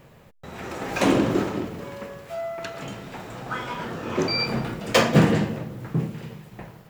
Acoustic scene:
elevator